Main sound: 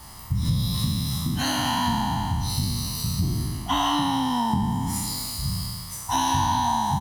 sigh